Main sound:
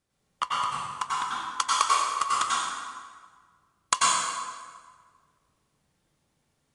horse neigh